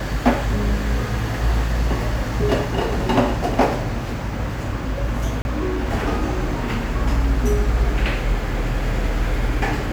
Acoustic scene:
cafe